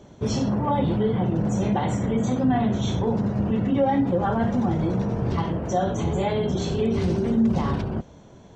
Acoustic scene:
bus